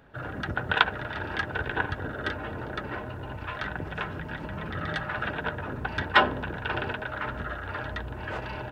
Contact Mic Newport Footbridge Floor 03
contact, contactmic, eerie, footbridge, newport, rumble, vibration